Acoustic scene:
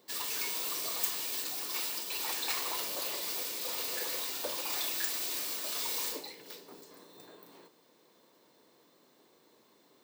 kitchen